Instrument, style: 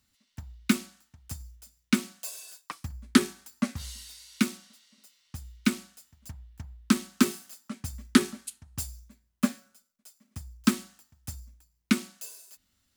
drum kit, soul